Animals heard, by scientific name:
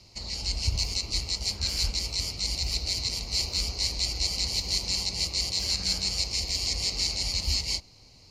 Cicada orni